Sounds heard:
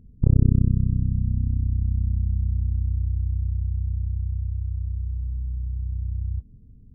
bass guitar, guitar, plucked string instrument, musical instrument, music